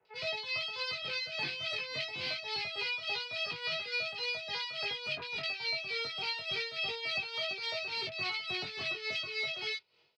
A recording of a typical metal 'hammer-on' guitar riff with distortion.
the
guitar technique hammer-on is done literally by "hammering" down the
string with a left hand finger, often performed in conjunction with a
note first plucked by the right hand on the same string.
I'm still working on mastering this technique.